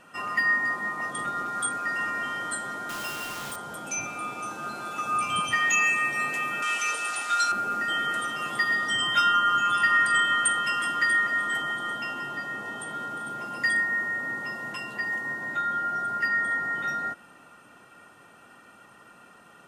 7-11-14 Wind Chimes
Late summer day breeze blowing through redwood trees with birds and wind chimes.
California, Chimes, Day, Trees, Wind, Windy